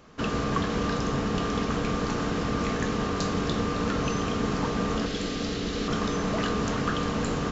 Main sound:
pump